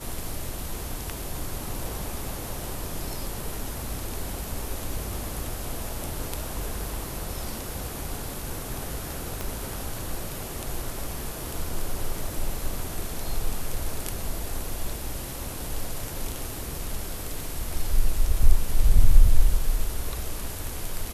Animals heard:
Hawaii Amakihi